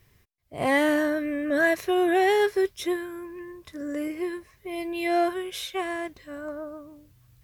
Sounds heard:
female singing, human voice, singing